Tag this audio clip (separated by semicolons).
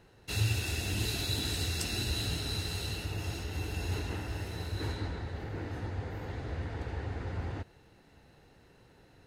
doors-closing; doors-opening; field-recording; passengers; Tram